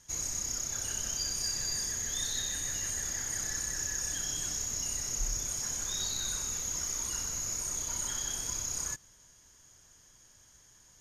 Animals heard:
Barred Forest-Falcon, Buff-throated Woodcreeper, Piratic Flycatcher, Thrush-like Wren